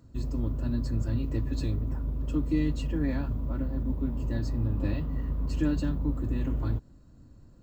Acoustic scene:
car